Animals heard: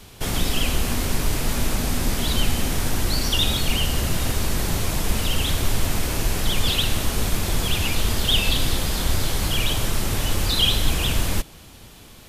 Ovenbird, Red-eyed Vireo